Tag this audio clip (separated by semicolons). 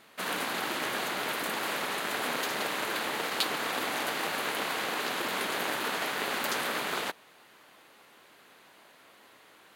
3-D; 3D; Binaural; Classic; Drop; Drops; Field-recording; H6; II; Nature; OKM; Peaceful; Rain; Raindrops; Soundman; Splash; Studio; Water; Weather; Zoom